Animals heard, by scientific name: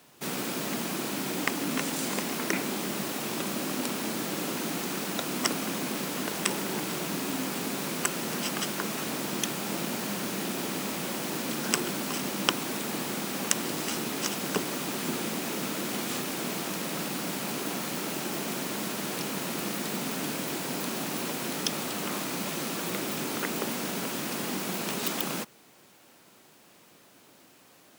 Barbitistes fischeri